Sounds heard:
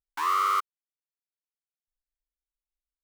alarm